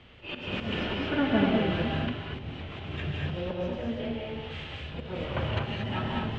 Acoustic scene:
elevator